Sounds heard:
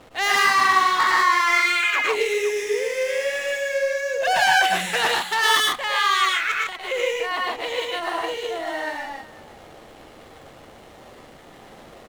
crying and sobbing, human voice